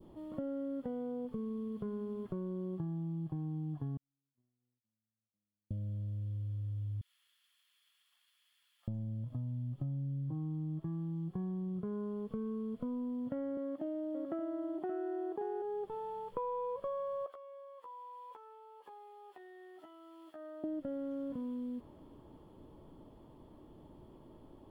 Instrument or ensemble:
electric guitar